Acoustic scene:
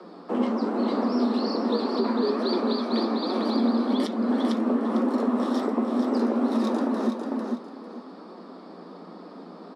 residential area